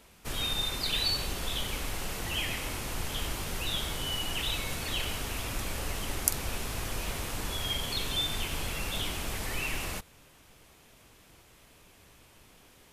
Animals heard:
American Robin, Hermit Thrush